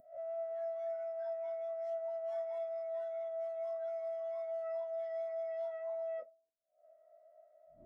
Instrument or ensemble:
ocarina